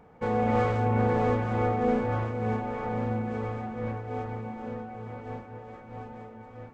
An acoustic guitar chord recorded through a set of guitar plugins for extra FUN!
This one is Asus2!